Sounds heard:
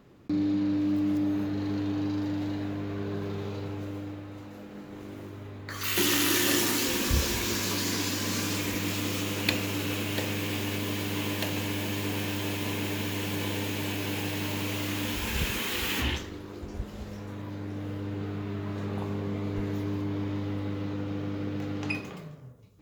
light switch, microwave, running water